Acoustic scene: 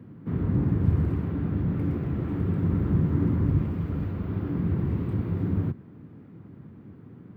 car